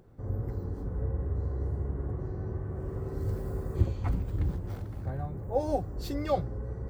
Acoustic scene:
car